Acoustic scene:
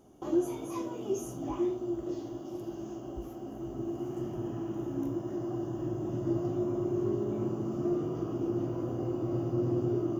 bus